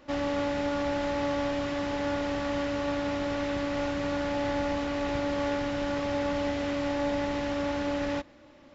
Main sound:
fan